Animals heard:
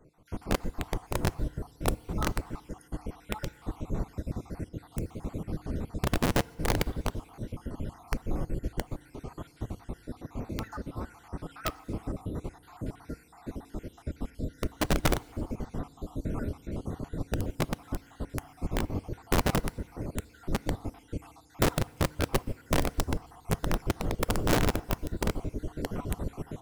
Canada Goose